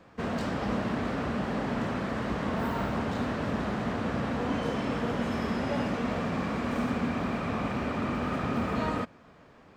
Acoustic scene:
subway station